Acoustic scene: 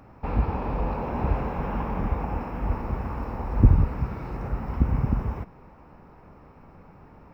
street